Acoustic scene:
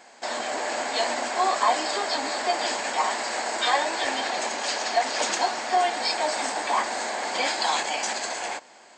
bus